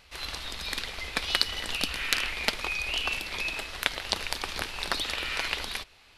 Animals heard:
Iiwi, Omao, Red-billed Leiothrix